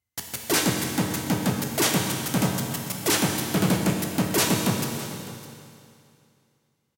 Atari ST Beat 03
Beats recorded from the Atari ST